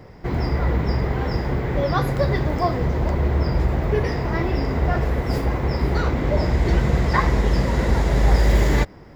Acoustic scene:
residential area